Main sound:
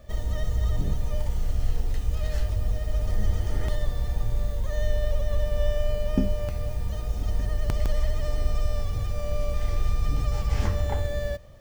mosquito